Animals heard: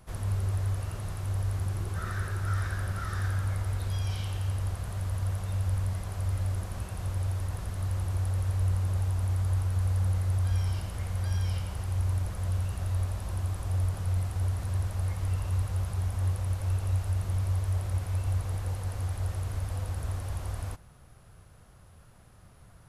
American Crow, Blue Jay